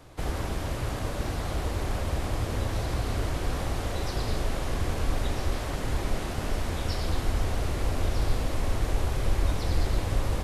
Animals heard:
American Goldfinch